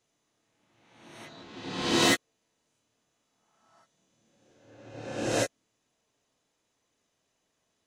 Reverse Reverb Impact
A recording of impact sounds processed with reverb and then reversed to create cinematic swooshes.
cinematic, hard, impact, reverb, reverse, transition, whoosh